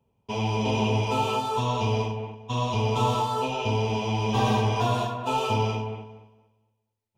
Choir loop my score
Made by FL Studio +FXs
choir, tragedy, solo, trailer, soundtrack, booming, dramatic, dynamic, sountracks, cinematic, epic, movie, loop